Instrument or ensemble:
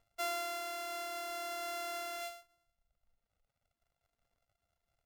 accordion